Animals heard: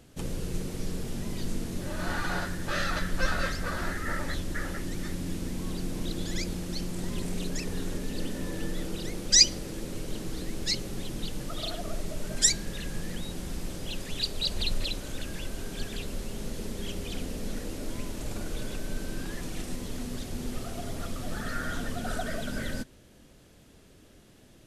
Chinese Hwamei, Erckel's Francolin, Hawaii Amakihi, House Finch, Wild Turkey